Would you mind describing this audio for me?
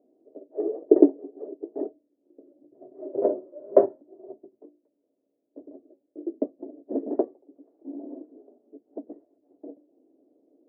Pots and pans brutally wrestling each other for the glory of the Kitchen God. Just kidding, it's just me hitting them against each other.